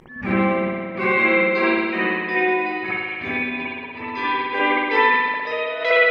This is a little loop made on Reason 4 by Me :D
128, bpm, dj, drums, electro, electronica, loop, music, qrak, sampled